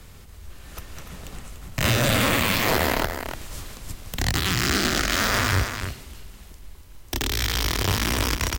Zipper Variety 1
Recorded with a Blue Yeti in a treated room. Variations of a zipper zipping & unzipping. Jingle of metal. The rustle of fabric.
Thank you for using my sound for your project.
unzipping, packing, noisy, variety, close